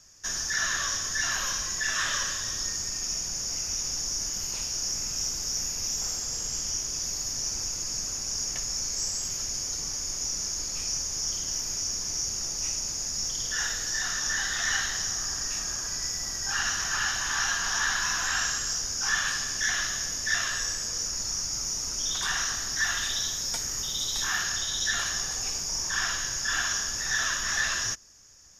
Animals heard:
Black-faced Antthrush, Mealy Parrot, Pygmy Antwren